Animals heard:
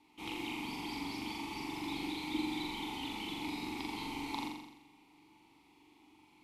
Eurasian Skylark, Hawaii Amakihi